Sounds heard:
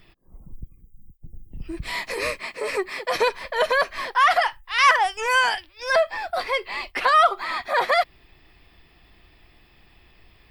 gasp, breathing, respiratory sounds